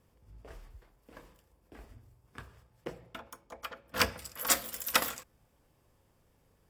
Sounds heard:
door open close, footsteps, keychain